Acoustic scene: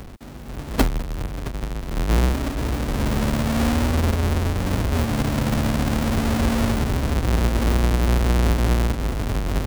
car